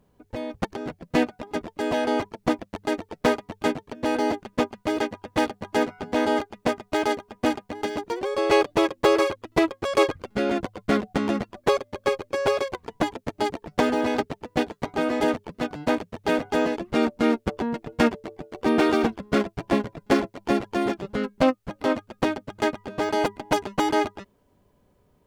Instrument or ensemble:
acoustic guitar